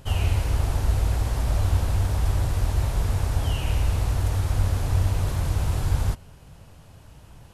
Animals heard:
Veery